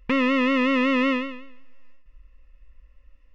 Basic pulse wave 1 C4
This sample is part of the "Basic pulse wave 1" sample pack. It is a
multisample to import into your favorite sampler. It is a basic pulse
waveform with a little LFO
on the pitch. There is a little bit of low pass filtering on the sound,
so the high frequencies are not very prominent. In the sample pack
there are 16 samples evenly spread across 5 octaves (C1 till C6). The
note in the sample name (C, E or G#) does indicate the pitch of the
sound. The sound was created with a Theremin emulation ensemble from
the user library of Reaktor. After that normalizing and fades were applied within Cubase SX.
basic-waveform, reaktor, multisample, pulse